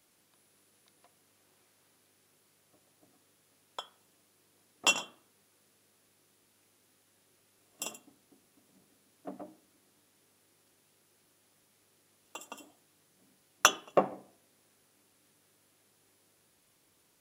Glass Bottles Foley
A recording of someone moving around a couple of large glass bottles on a shelf. Originally recorded as foley for a film project.
beer, foley, move, against, bottle, shelf, wine, glass